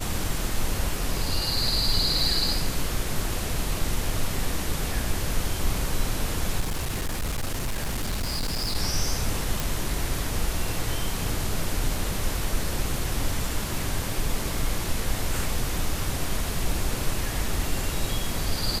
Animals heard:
Black-throated Blue Warbler, Hermit Thrush, Pine Warbler